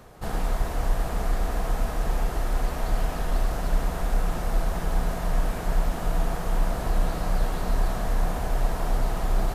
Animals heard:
Common Yellowthroat